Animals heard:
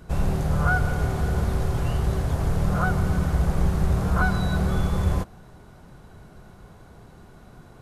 Black-capped Chickadee, Canada Goose